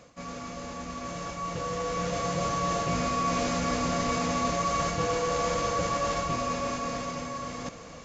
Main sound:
slide rail